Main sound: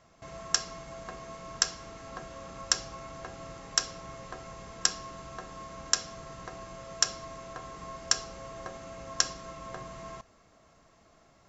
valve